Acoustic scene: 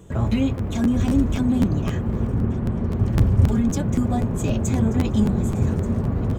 car